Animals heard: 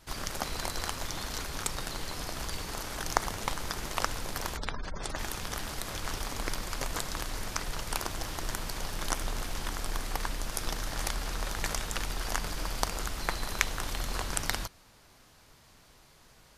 Winter Wren